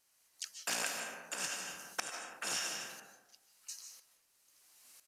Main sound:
throat clearing